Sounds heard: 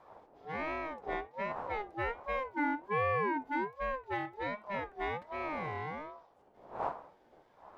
wind instrument and woodwind instrument, musical instrument, music